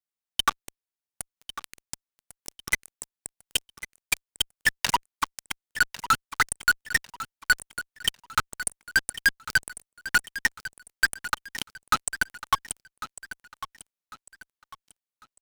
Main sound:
drip